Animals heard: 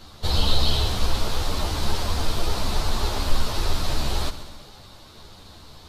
Mourning Warbler